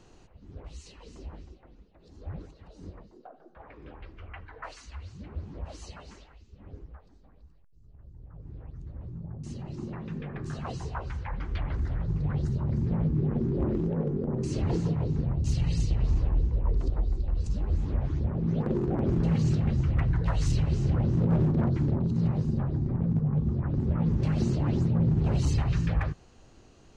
Hidden Track #22
All sounds and samples are remixed by me. A idea would be using this sound as a hidden track that can be heard on some artists music albums. e.g. Marilyn Manson.
alien, ambience, atmosphere, distortion, effect, electric, electronic, end, experimental, hidden, noise, processed, sample, track, vocoder, voice, weird